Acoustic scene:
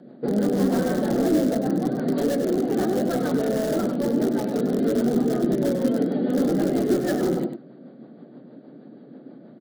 crowded indoor